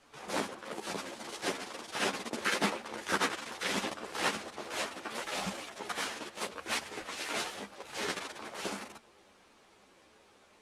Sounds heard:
walk and footsteps